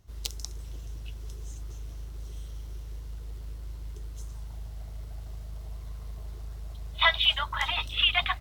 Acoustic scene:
car